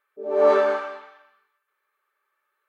Flourish Spacey 1
kind of a reveal type space sound with a rounded sound
fi, high, freq, feel, sci, click, button, quick